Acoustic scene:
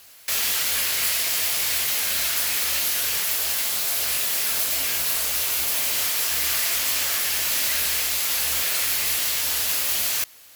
restroom